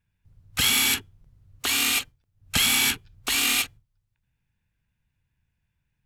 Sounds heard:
camera, mechanisms